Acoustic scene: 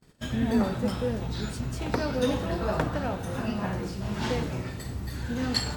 restaurant